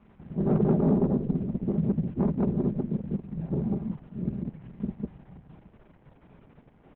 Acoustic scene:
residential area